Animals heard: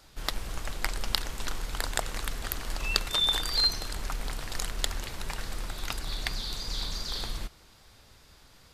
Hermit Thrush, Ovenbird